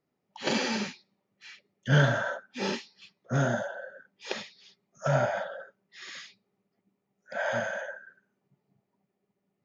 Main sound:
sniff